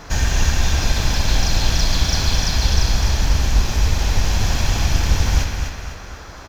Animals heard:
Black-and-white Warbler, Ovenbird, Wood Thrush